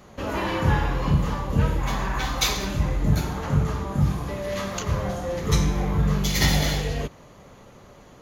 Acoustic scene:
cafe